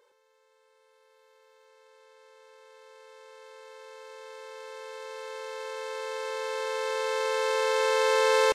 dark and cold
pad, reverse